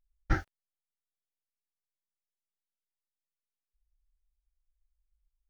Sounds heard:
sigh, human voice